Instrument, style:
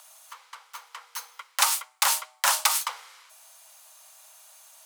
drum kit, rock